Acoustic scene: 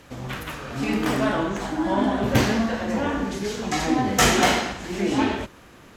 crowded indoor